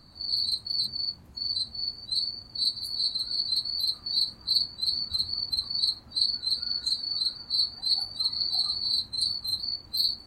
Crickets At Night - Clean sound
Crickets recorded at night, in my garden, in summer.
Recorded with a Tascam DR-05. The sound was post-processed with Audacity to remove the background noise (it was a stormy weather).
If you want the raw sound without post-process, find "Crickets At Night - Raw sound".
I recorded this sound intended to use it in the video game I'm currently developing : The Elven Decline.